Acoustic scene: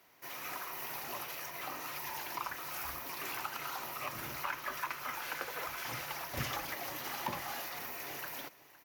kitchen